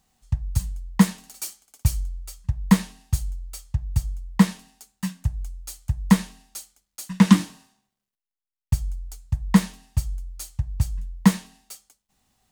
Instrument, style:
drum kit, hiphop